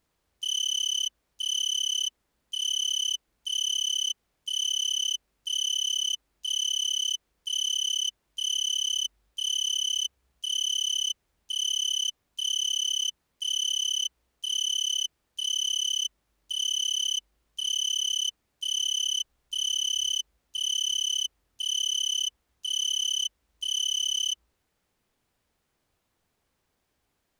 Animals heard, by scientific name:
Oecanthus pellucens